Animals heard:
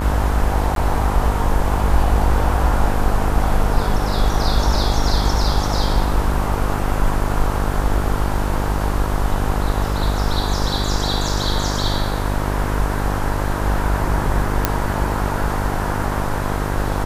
Ovenbird